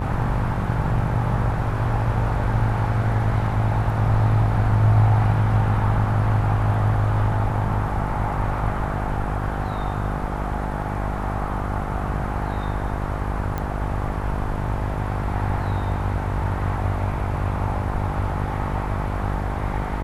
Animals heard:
Red-winged Blackbird